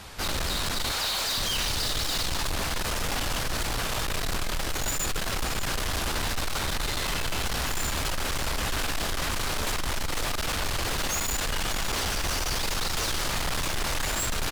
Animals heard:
Cedar Waxwing, Chestnut-sided Warbler, Ovenbird, Wood Thrush